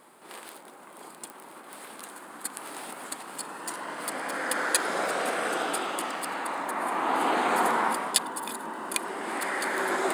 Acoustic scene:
street